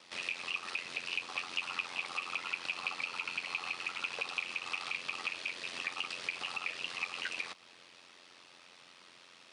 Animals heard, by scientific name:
Boana prasina, Elachistocleis bicolor, Sphaenorhynchus surdus